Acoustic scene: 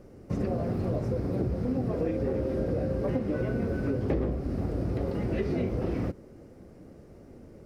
subway